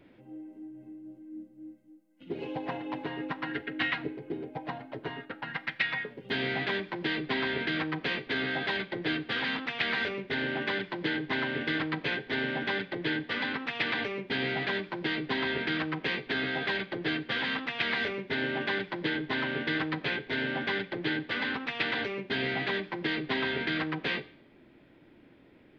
The chase - 27:12:2020, 19
chase, dance, electro, electronic, house, loop, music, synth, techno